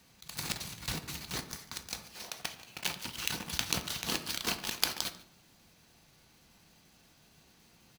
es-scissorscutting
cutting, paper, christmas, scissors